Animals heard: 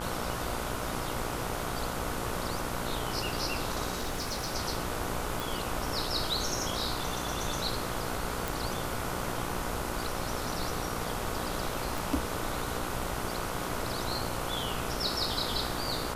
Dusky Flycatcher, Fox Sparrow, Green-tailed Towhee, Olive-sided Flycatcher